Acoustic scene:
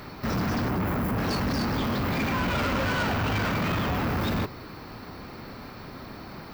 park